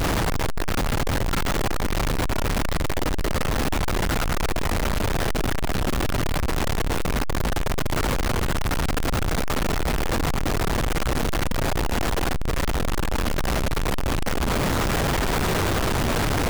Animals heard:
American Crow